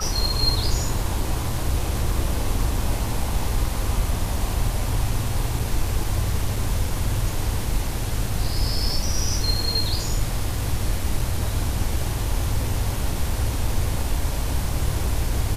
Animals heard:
Black-throated Green Warbler